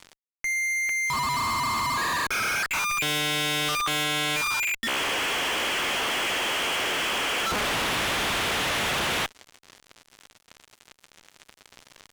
Recorded direct from my laptop when I used to use a dial-up connection. This sound represented many, many lost hours.
computer, modem, electronic, telephony, vintage, bleeps